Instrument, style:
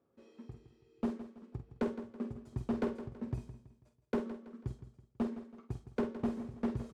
drum kit, funk